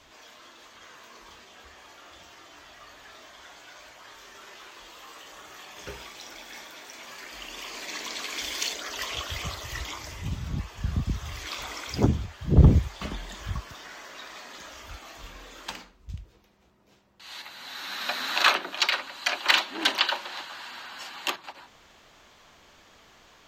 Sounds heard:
door open close, running water